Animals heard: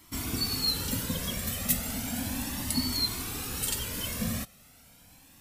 Red-backed Scrub-Robin